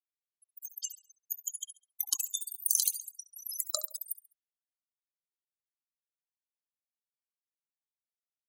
Dropped, crushed egg shells. Processed with a little reverb and delay. Very low levels!